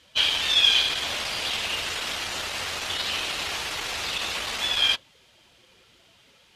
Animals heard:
Blue Jay, Red-eyed Vireo